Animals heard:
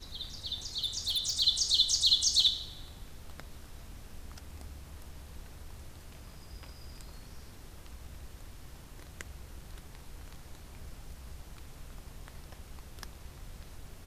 Black-throated Green Warbler, Ovenbird, Winter Wren